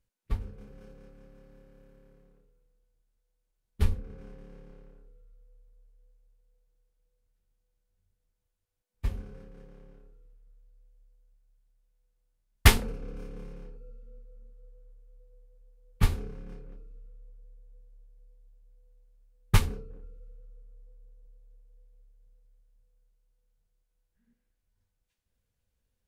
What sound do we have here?
Stuck a ZoomZH1 in an oven, slowly opened and closed it and then closed it and hit it several times. Denoised with iZotope RX.